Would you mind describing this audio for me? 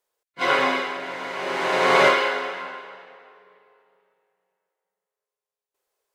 Dramatic Orchestral Crescendo
A suspenseful orchestral crescendo. Perfect for dramatic moments in video games or movies.
Made with Garageband and Ableton with string and brass instruments.
horror, game, cinematic, strings, brass, orchestral, suspenseful